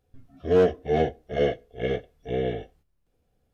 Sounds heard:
laughter, human voice